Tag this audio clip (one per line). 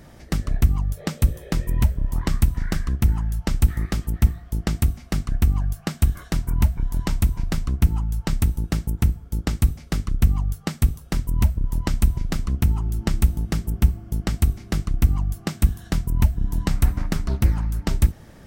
beats
reggaeton
song
beat
music